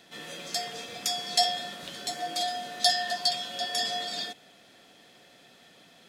20110804 cow.bells.12
cow bells in mountain area. Recorded near Ermita de la Virgen de la Loma de Orio (Villoslada de Cameros, Spain). Shure WL183, Fel preamp, PCM M10 recorder.
ambiance, bell, cattle, cow, field-recording, nature, rioja, spain